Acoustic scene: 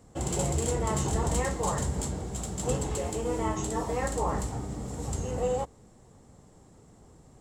subway